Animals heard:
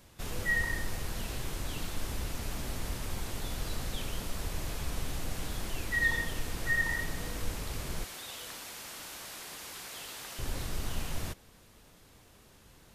Blue Jay, Blue-headed Vireo, Mourning Dove